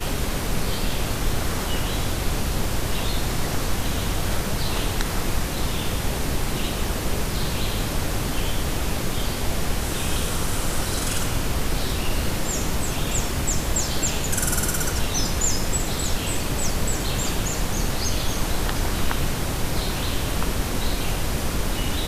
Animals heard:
Red Squirrel, Red-eyed Vireo